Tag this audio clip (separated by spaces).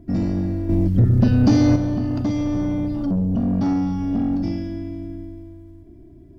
acoustic calm charisma guitar